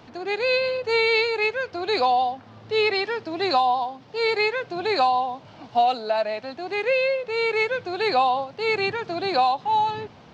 A whistle of a song i want to find
sample, sound, pattern, Whistle